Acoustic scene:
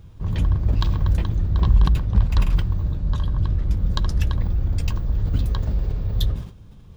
car